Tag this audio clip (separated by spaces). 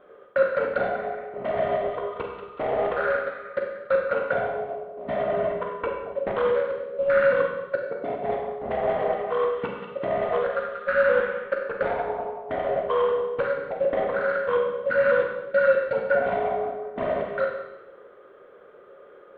data experiment atlas large collider hadron sonification physics lhc proton